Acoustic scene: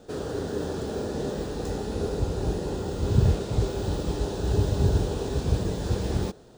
elevator